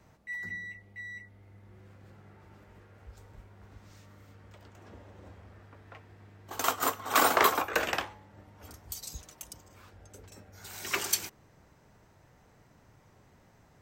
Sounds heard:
cutlery dishes, microwave, running water, wardrobe drawer open close